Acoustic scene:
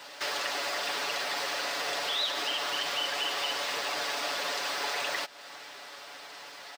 park